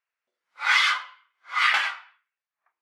Metal Slide 8
Metal on Metal sliding movement
Metal, Metallic, Movement, Scrape, Scratch, Slide